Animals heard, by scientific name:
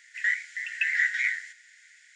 Boana bischoffi, Sphaenorhynchus surdus